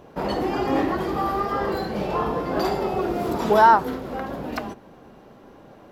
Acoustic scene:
crowded indoor